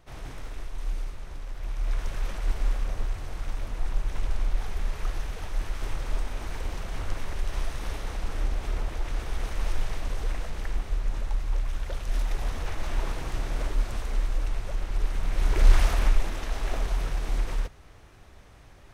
sample pack.
The three samples in this series were recorded simultaneously (from
approximately the same position) with three different standard stereo
microphone arrangements: mid-side (mixed into standard A-B), with a
Jecklin disk, and with a Crown SASS-P quasi-binaural PZM system. To
facilitate comparison, no EQ or other filtering (except
level normalization and mid-side decoding, as needed) has been applied.
The 2'28" recordings capture small, choppy waves breaking against the
rocky shore of the San Francisco Bay at Cesar Chavez Park in
Berkeley, CA (USA) on October 1, 2006. The microphones were positioned
approximately 6 feet (2 meters) from the Bay's edge, oriented toward the
water. A small airplane flying overhead becomes audible at about one
minute into the recording.
This recording was made with a pair of Sennheiser MKH-800
microphones in a mid-side configuration (inside a Rycote blimp).
The "mid" microphone was set to "cardioid" and the "side"